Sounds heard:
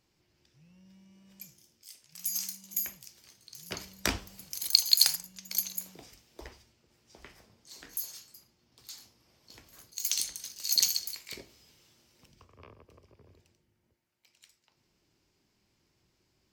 footsteps, keychain, phone ringing